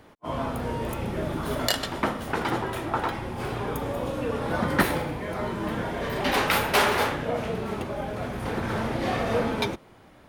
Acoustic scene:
crowded indoor